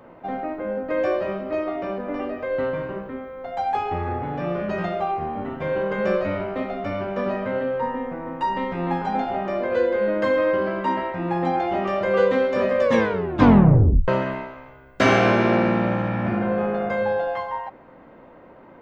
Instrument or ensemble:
solo piano